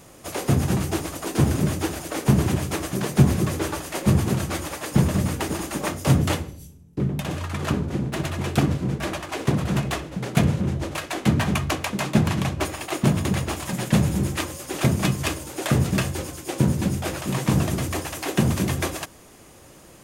110611-000 bateria rehearsal mangueira style
Samba batucada rehearsal at the Berlin Carnival of Cultures June 2011(Karneval der Kulturen). The band is playing the rhythm style of the Samba school of Mangueira from Rio de Janeiro, Brazil. Zoom H4n
bateria, batucada, berlin, carnival, drum, escola-de-samba, karneval, percussion, rio, samba-rhythm